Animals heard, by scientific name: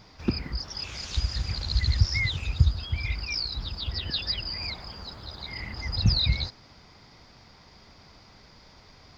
Gryllus campestris